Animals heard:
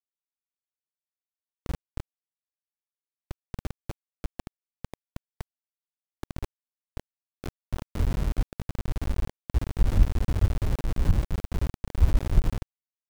Canada Goose